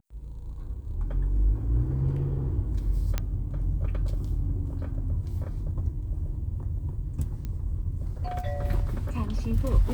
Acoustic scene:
car